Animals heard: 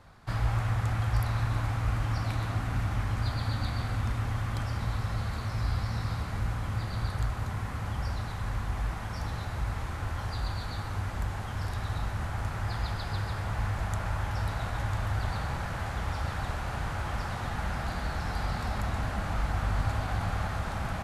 American Goldfinch